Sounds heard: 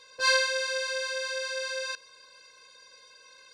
accordion, musical instrument, music